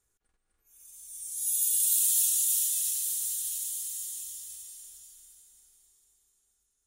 Final angelic sound
A homemade mix from a windchime superimposed on itself with reverb added.
mystic, angelic, spell, magic, chime, windchime, fairy